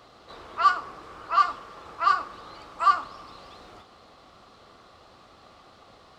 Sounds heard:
crow, bird, wild animals, animal